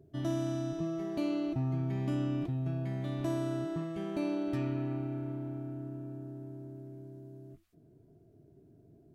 Acoustic C Major picking 80bpm
Taylor acoustic guitar direct to desk.
finger, picking, 80bpm, acoustic, major, c